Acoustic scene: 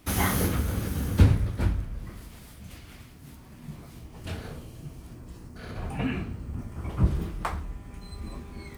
subway